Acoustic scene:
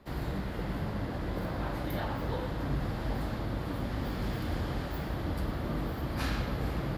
subway station